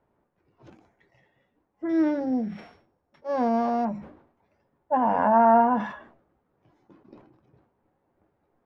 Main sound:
sigh